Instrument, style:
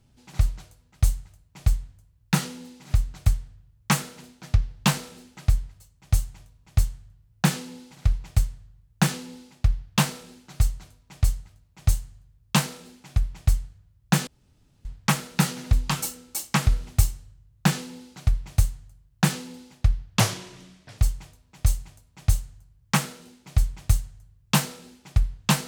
drum kit, hiphop